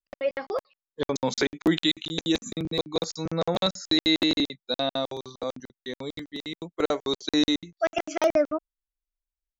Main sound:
throat clearing